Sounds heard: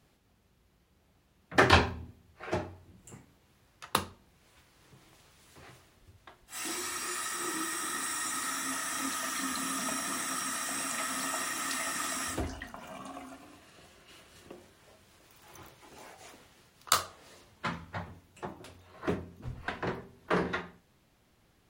door open close, light switch, running water